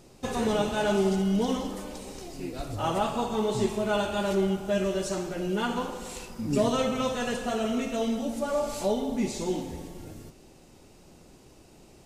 cave.large.hall
guide speaking to tourists inside a large cave hall. Echoes. Some murmuring in the backgroud /guia hablando a turistas en una sala grande de la cueva de Aracena. Ecos. Fondo con algunos murmullos.